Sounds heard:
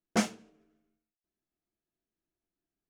snare drum, drum, percussion, musical instrument, music